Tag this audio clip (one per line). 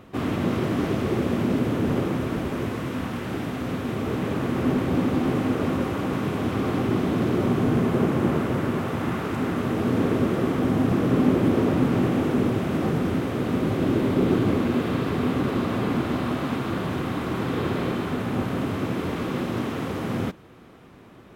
ambiance
ambience
background
blowing
looping
soundscape
turbine
wind
wind-turbine